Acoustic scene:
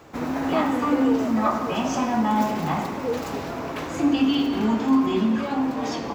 subway station